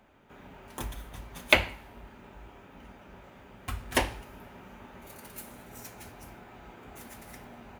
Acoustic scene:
kitchen